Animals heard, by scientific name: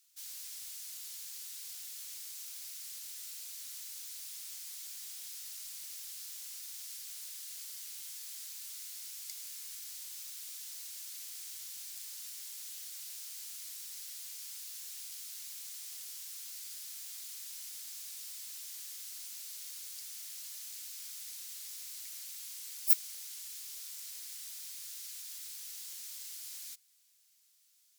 Phaneroptera falcata